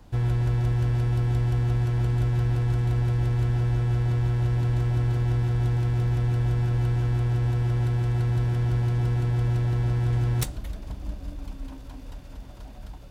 Electric organ with spinning Leslie speaker cabinet turned on while the speaker winds up, then off again. Close miked with a Sony-PCMD50 in an XY pattern.
turn-on, organ, electric, cabinet, rotating, sexy-leslie, speaker, spinning, buzz, wind-up, leslie